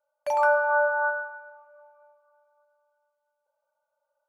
Positive response
This sound is made in Reason 4.0 in Estonia. It is perfect sound to complete a test or accomplishment in positive way.
computergame, feedback